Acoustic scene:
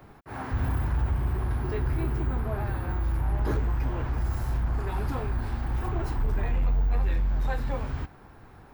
bus